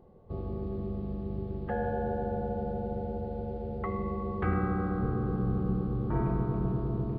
A bell system playing ???. Cleaned the noisy record with a NCH program. Not perfect, but enjoyable. I have photos on the bells somewhere.
brass, germany